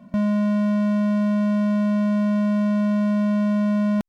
LR35902 Square Gs4
A sound which reminded me a lot of the GameBoy. I've named it after the GB's CPU - the Sharp LR35902 - which also handled the GB's audio. This is the note G sharp of octave 4. (Created with AudioSauna.)
chiptune, fuzzy